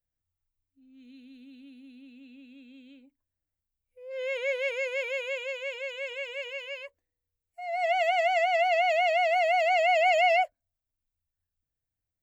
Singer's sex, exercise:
female, long tones